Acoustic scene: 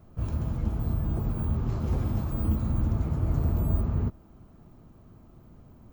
bus